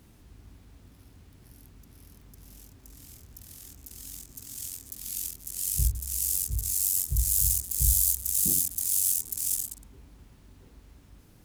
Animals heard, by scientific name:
Chorthippus mollis